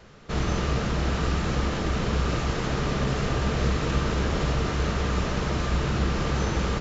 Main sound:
fan